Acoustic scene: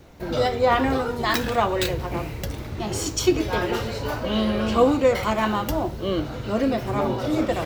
restaurant